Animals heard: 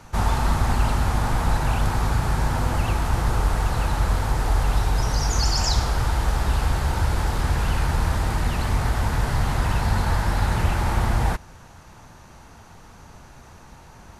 Chestnut-sided Warbler, Red-eyed Vireo